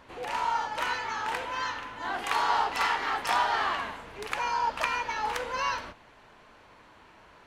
"El violador eres tú": el potente himno feminista nacido en Chile. Cantado en una manifestación feminista en Valencia, España.
Sound hunter from Valencia, Spain